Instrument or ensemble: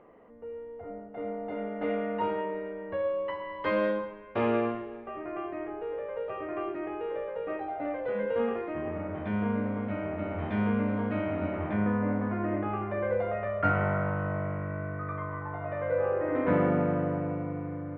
solo piano